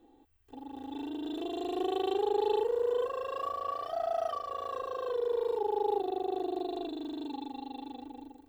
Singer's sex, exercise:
female, scales